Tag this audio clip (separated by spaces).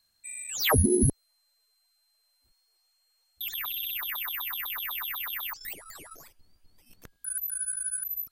glitch bending toy phone turkish circuit